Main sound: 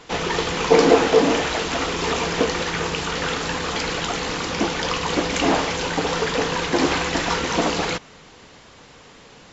pump